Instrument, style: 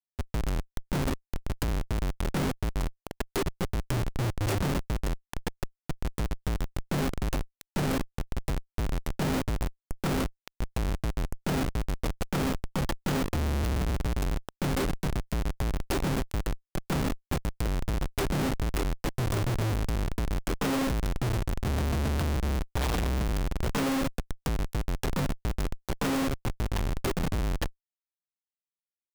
drum kit, afrocuban